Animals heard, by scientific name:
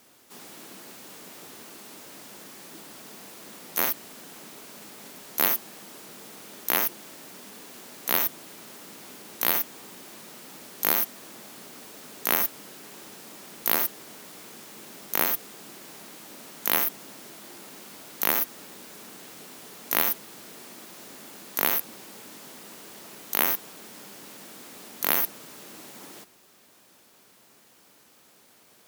Isophya clara